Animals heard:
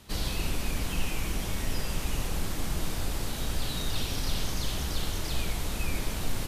American Robin, Black-throated Blue Warbler, Black-throated Green Warbler, Ovenbird, Tufted Titmouse